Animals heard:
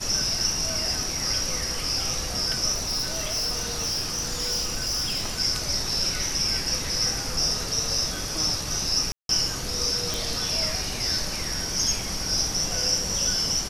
Black-billed Thrush, Blue-gray Saltator, White-throated Toucan